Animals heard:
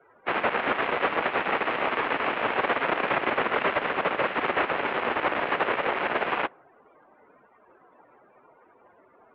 White-crowned Sparrow